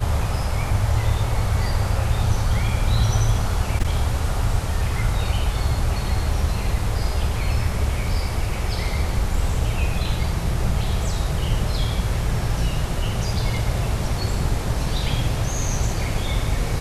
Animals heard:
Gray Catbird, White-breasted Nuthatch